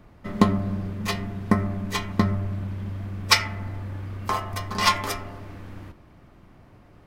05 metal kicks fast
me kicking in a huge metal structure up in a mountain + distant birds and ambiance.